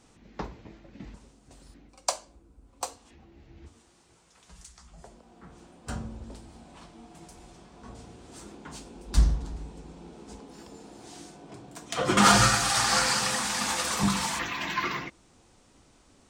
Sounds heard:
door open close, footsteps, light switch, toilet flushing